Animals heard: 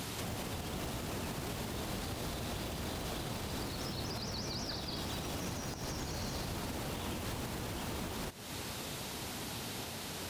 Chestnut-sided Warbler, Yellow-rumped Warbler